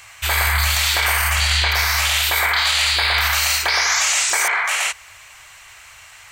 Synthetic machine.Can be looped.Stereo
Synthetic, Factory, Machine